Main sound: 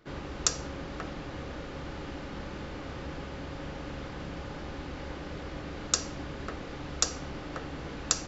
valve